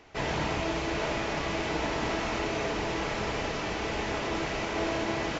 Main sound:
fan